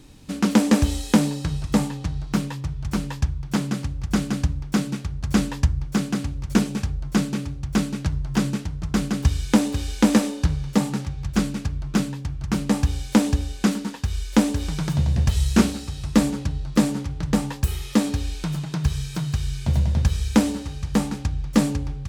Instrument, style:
drum kit, rock